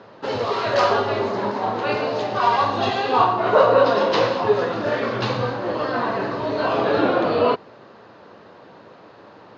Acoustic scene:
cafe